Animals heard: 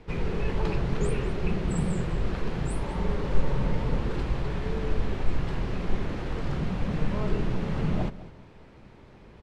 Chestnut-capped Brushfinch